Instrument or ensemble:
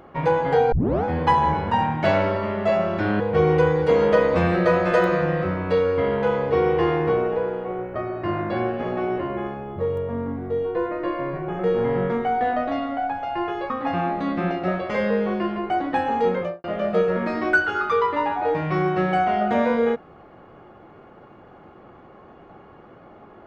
solo piano